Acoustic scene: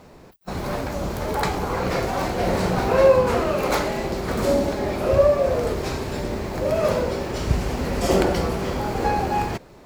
restaurant